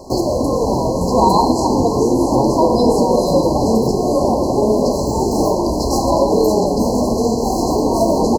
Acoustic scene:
crowded indoor